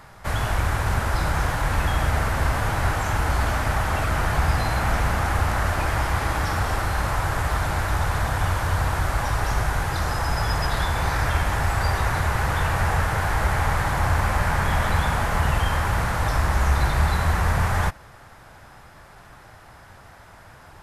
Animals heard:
Gray Catbird, Song Sparrow